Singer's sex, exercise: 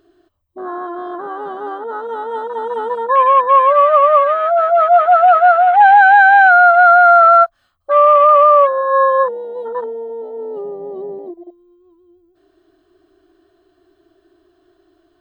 female, scales